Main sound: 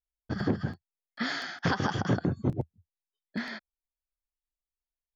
laughter